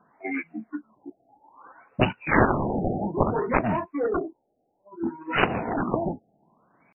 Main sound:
cough